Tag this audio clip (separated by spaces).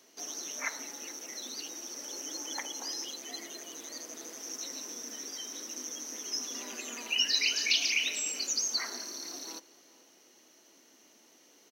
birds nightingale south-spain